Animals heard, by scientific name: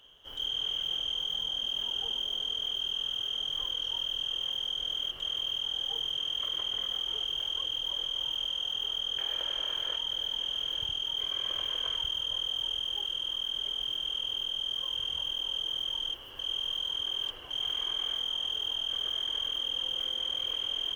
Oecanthus dulcisonans